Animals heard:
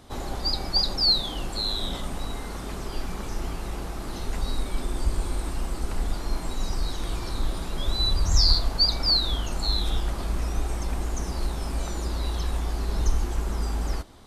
Rufous-collared Sparrow